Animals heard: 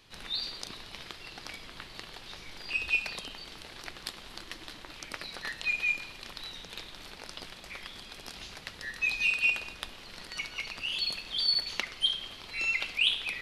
Iiwi, Red-billed Leiothrix